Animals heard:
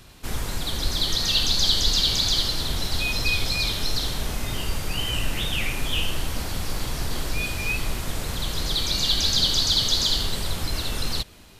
Black-throated Green Warbler, Ovenbird, Scarlet Tanager, Tufted Titmouse